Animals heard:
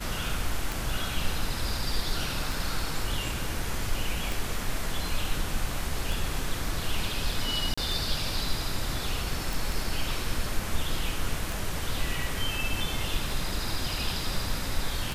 American Crow, Dark-eyed Junco, Hermit Thrush, Ovenbird, Red-eyed Vireo